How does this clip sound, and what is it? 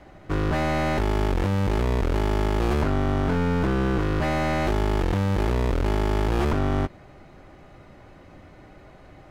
Electro Bass
Something I created quickly in Linux Multi Media Studio, it is my first ever upload (I'm trying to do my part).
I hope it can be used as part of something creative and cool!
In all honesty it is quite an annoying riff...sorry.